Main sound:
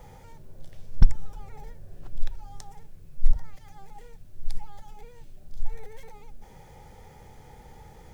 mosquito